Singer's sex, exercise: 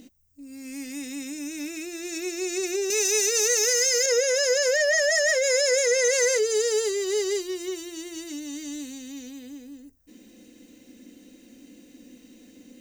female, scales